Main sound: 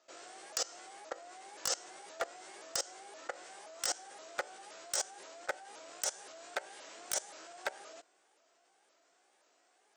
valve